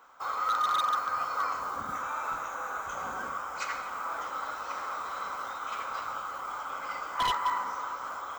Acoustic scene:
park